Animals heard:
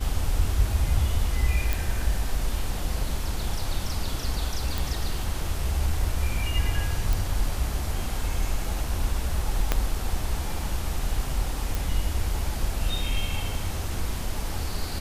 Ovenbird, Pine Warbler, Wood Thrush